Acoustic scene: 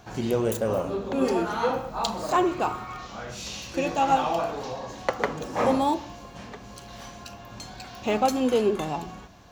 restaurant